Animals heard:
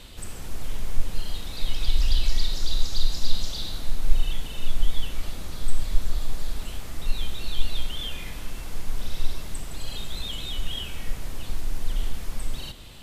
Ovenbird, Veery